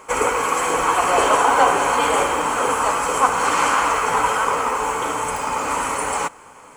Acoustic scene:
subway station